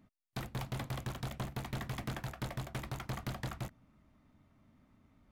SR PELO RUNNING SOUND 2
I've created this funny sr pelo running sound. it's easy to create all you have to do is just slam your hands so many times as fast as you can to make it sound accurate.